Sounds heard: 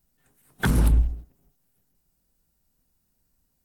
door, wood, domestic sounds and home sounds